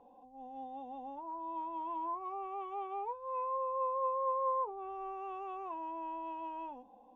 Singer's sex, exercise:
male, arpeggios